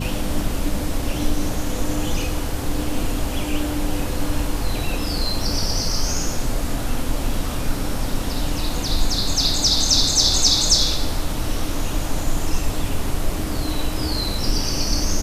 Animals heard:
Black-throated Blue Warbler, Northern Parula, Ovenbird, Red-eyed Vireo